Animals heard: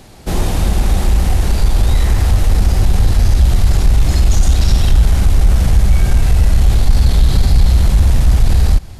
Common Yellowthroat, Eastern Wood-Pewee, House Wren, Wood Thrush